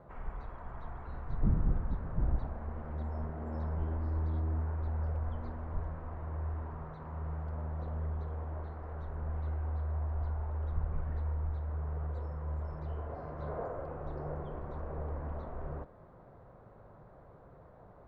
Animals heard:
Song Sparrow